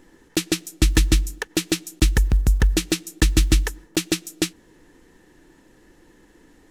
100bpm 2 measures 3
A 100 BPM, 2 measure electronic drum beat done with the Native Instruments Battery plugin
100BPM, drumbeat